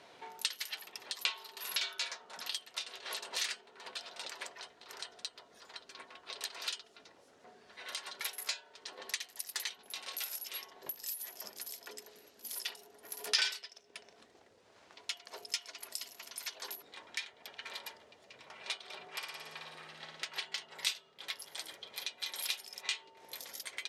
Gate Chain 01
Chain latch on a gate being connected and disconnected.
Earthworks TC25 > Marantz PMD661